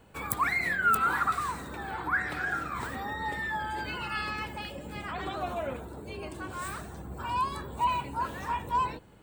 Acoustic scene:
park